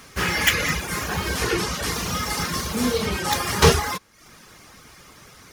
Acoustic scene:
cafe